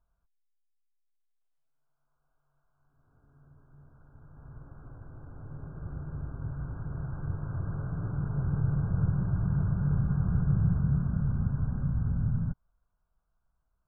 Ambient Rumble
A deep rumbling sound made in Audacity. It could be used in a very large, expansive setting, like in a giant cave or space station. Would also work in a horror situation.